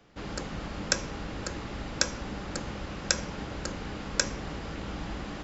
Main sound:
valve